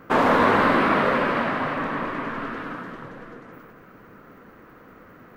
Vehicle Car Passby Exterior Mono
Passby Exterior - Peugeot 308.
Gear: Rode NTG4+.
peugeot, exterior, drive, automobile, vehicle, driving, 308, Car, motor, passby, zoom, engine, rode, h5, acceleration, idle